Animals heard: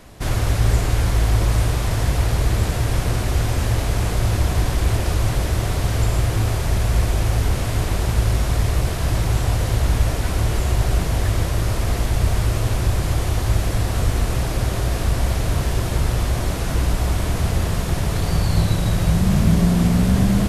Eastern Wood-Pewee